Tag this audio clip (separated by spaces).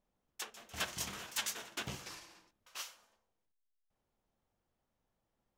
can bang 252basics crash fall collapse steel